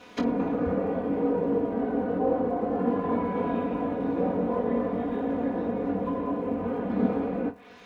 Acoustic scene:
subway station